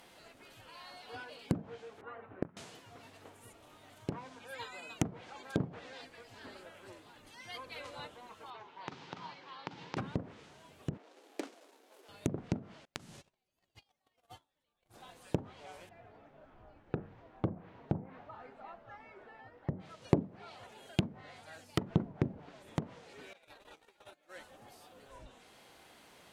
Lewes kik bangs thuds
Bonfire night march in Lewes, England. Lots of crowds shouting at the locals who dress up in period costume and burn effigies of the pope and political figures.
shouting, bonfire, crowds, march, people, fireworks, music